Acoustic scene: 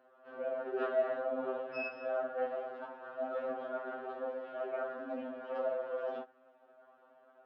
crowded indoor